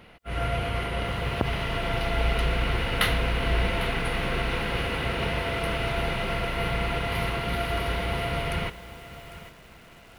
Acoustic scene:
subway